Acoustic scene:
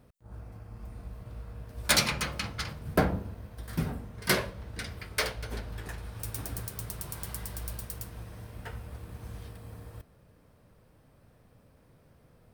kitchen